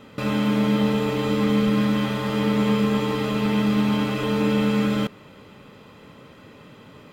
Created using spectral freezing max patch. Some may have pops and clicks or audible looping but shouldn't be hard to fix.
Background, Everlasting, Sound-Effect, Atmospheric, Still